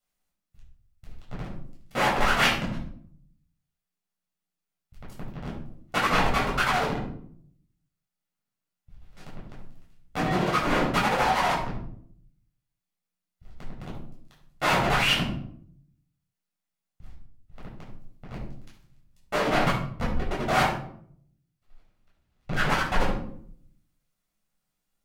Various record scratches